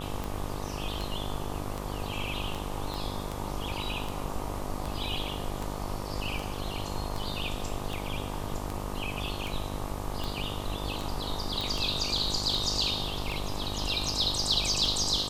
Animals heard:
Black-throated Green Warbler, Ovenbird, Red-eyed Vireo